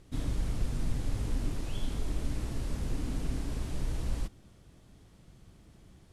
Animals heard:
Blue-headed Vireo